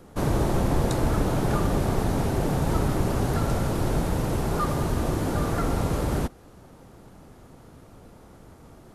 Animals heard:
Canada Goose